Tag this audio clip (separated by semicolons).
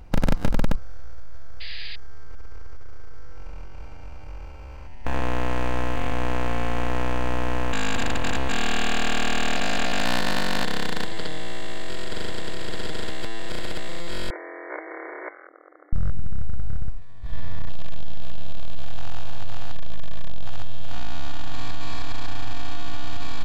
microphones; data; solenoids; computer